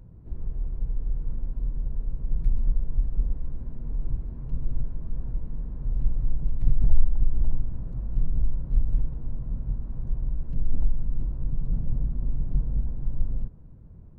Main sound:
car